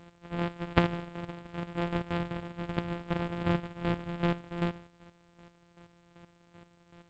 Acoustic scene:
crowded indoor